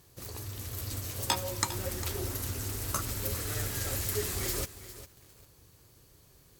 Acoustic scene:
restaurant